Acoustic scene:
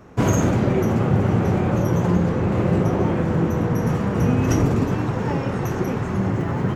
bus